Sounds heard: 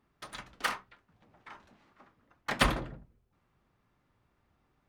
slam, door, domestic sounds and home sounds